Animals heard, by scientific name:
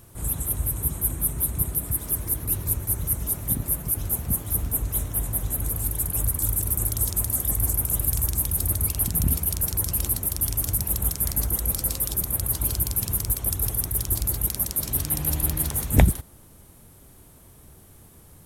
Clinopsalta autumna